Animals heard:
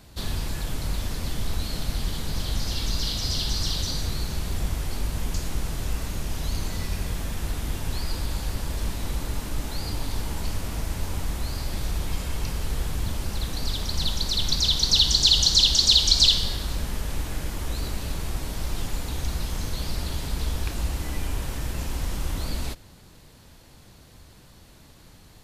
Blue Jay, Eastern Phoebe, Eastern Wood pewee, Ovenbird, Wood Thrush